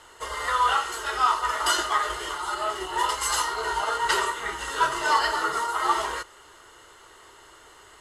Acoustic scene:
crowded indoor